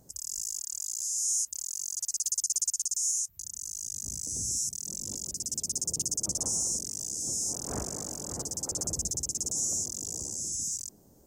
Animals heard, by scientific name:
Amphipsalta cingulata